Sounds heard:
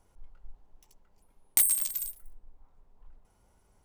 coin (dropping), domestic sounds and home sounds